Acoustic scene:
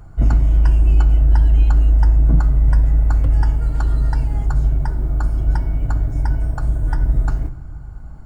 car